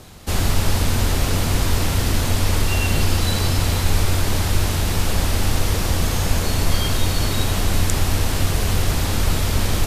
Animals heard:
Black-throated Green Warbler, Hermit Thrush